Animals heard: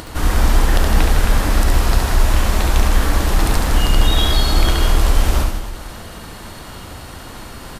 Hermit Thrush